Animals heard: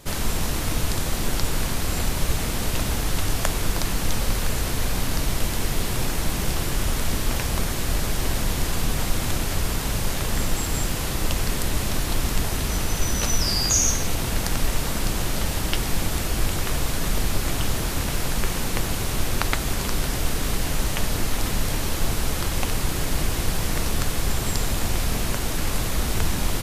Black-throated Green Warbler, Golden-crowned Kinglet